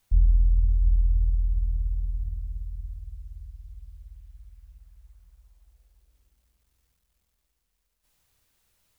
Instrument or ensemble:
bass drum